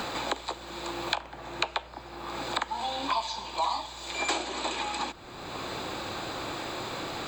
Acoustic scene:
elevator